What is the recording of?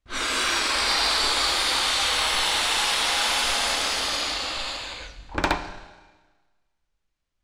Balloon-Inflate-30-Strain
Balloon inflating while straining it. Recorded with Zoom H4